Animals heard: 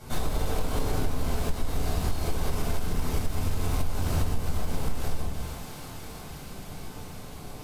Winter Wren